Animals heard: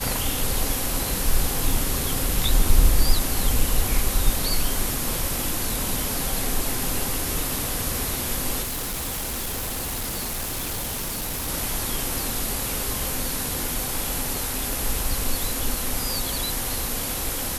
Eurasian Skylark, House Finch